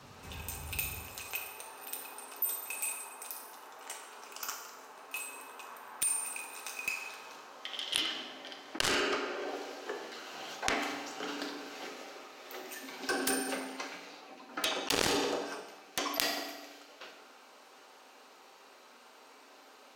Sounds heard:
door open close, footsteps, keychain